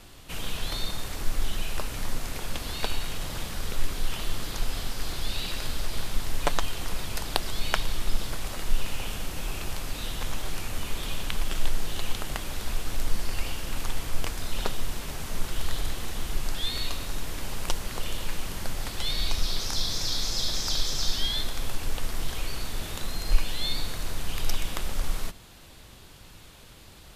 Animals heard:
Eastern Wood pewee, Hermit Thrush, Ovenbird, Red-eyed Vireo